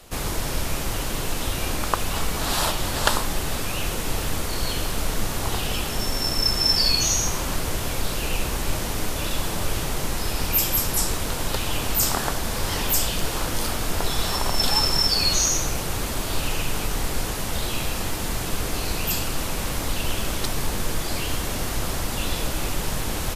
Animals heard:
Black-throated Green Warbler, Eastern Chipmunk, Red-eyed Vireo